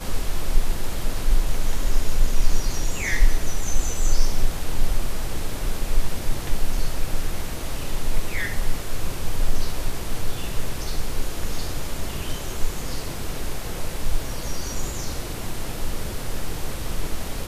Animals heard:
American Redstart, Least Flycatcher, Veery